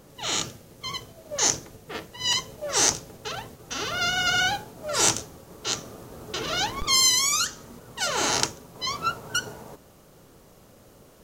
Wooden Door Squeaks
A collection of sounds from my squeaky bedroom door that I recorded.